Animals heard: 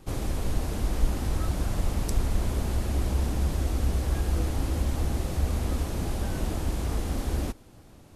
Canada Goose